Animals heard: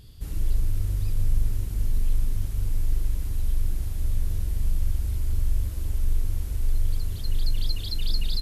Hawaii Amakihi